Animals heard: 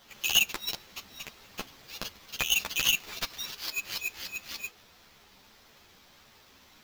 Pygmy Batis, Yellow-breasted Apalis